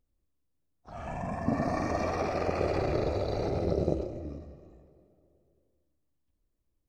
Deep Roar Echo 2
Deep Roar Creature Monster Echo
Roar, Monster, Creature, Deep, Echo